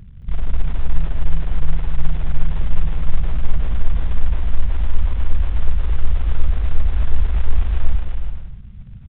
Hi all, here is a easier-to-handle version of M/S Emma Maersk' machine room. Enjoy.